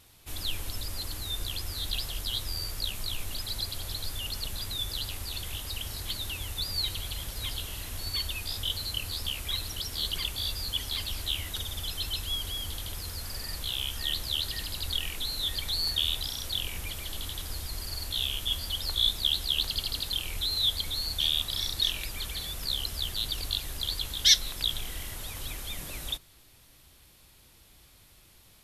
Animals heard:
Erckel's Francolin, Eurasian Skylark, Hawaii Amakihi